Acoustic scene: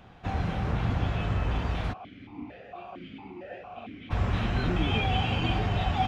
residential area